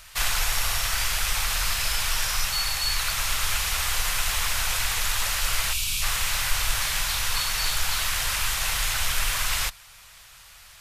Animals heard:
Black-throated Green Warbler, Ovenbird, Red Squirrel